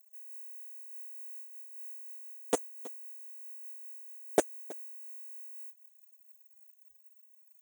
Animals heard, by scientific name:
Leptophyes punctatissima